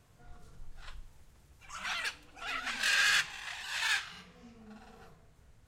field recording of Montevideo , Uruguay , Zoo Villa Dolores , recorded with a stereo condenser mic , you can hear lions copulating in the background , while peacocks and parrots chatter and squeak.
peacocks, animals, zoo, parrots, field-recording